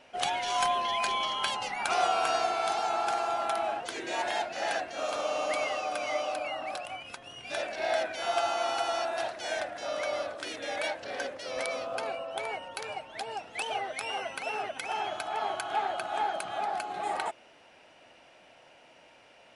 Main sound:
singing